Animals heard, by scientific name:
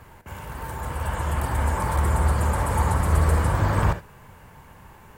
Microcentrum rhombifolium